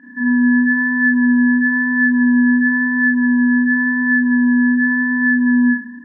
Long stereo sine wave intended as a bell pad created with Cool Edit. File name indicates pitch/octave.
synth, multisample, pad